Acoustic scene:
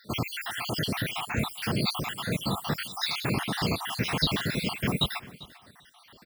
park